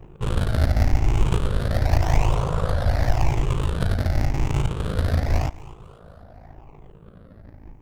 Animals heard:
American Crow